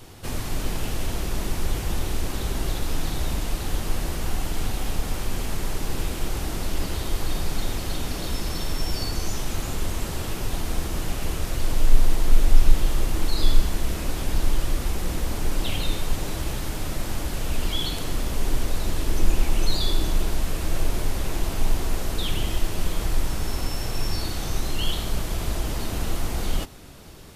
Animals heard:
Black-throated Green Warbler, Blackburnian Warbler, Blue-headed Vireo, Ovenbird, Red-eyed Vireo